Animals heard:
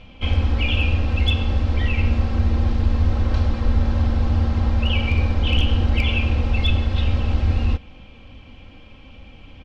American Robin